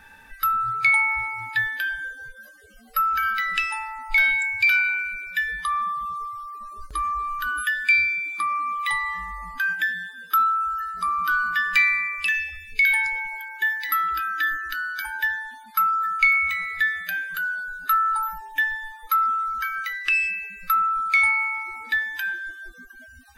my music box
I'm surprised I never uploaded this, I recorded it like a year ago. anyway, this is from a rather old, second hand music box that is missing the ballerina. I'm not sure what tune it is, so if anyone knows, tell me.
music, box, tune